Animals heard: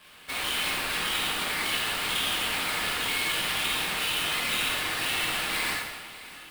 American Robin